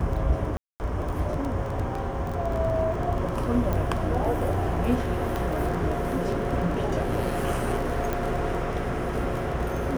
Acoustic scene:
subway